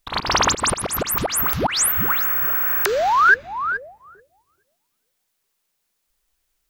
Trap Digital Shot 10 A million bubbles
Bubbly computer riser sound effect
trap, effect, sound-fx, sound